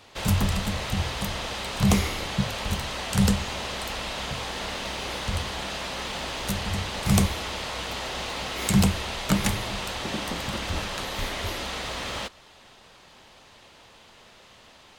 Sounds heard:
keyboard typing